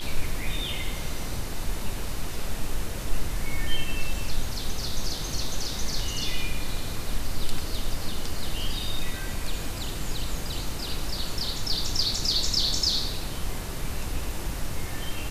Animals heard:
Black-and-white Warbler, Ovenbird, Rose-breasted Grosbeak, Wood Thrush